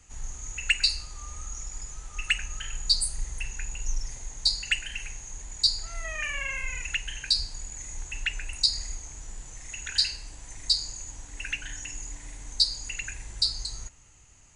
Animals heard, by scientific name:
Dendropsophus nanus, Leptodactylus podicipinus, Physalaemus albonotatus